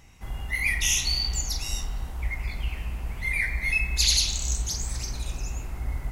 Blackbird singing in the dead of night
It was nearly dark, when I made this recording. A pretty nice tune this blackbird was whistling. iRiver IHP-120 and Panasonic microphoncapsules.
bird, birdsong, field-recording